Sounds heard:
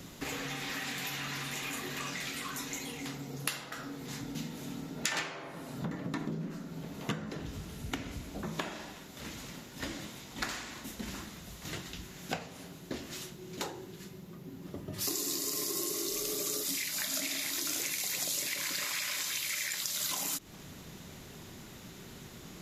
door open close, footsteps, light switch, running water, toilet flushing